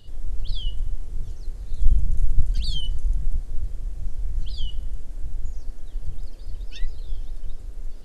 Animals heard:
Hawaii Amakihi